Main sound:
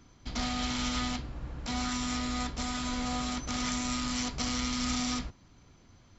slide rail